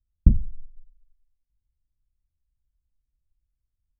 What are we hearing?
KickDrum PlasticTrashBinPlusAboxChirp
This was for a dare, not expected to be useful (see Dare-48 in the forums). The recorded sound here was a plastic trash bin being hit with something (can't remember what). The mixed sound was a generic drum sound I created in Analog Box 2, with low frequencies and a quick down-sweep -- not much more than a thud, really. A lot of editing was done in Cool Edit Pro. Recording was done with Zoom H4n.
kick, bass-drum, drum, kick-drum, drumkit, ElAcHo, Dare-48, percussion, fake, trash-can